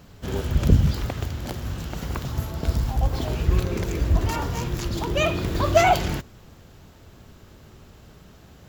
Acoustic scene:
park